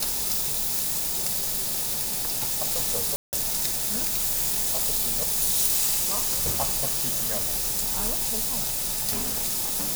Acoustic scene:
restaurant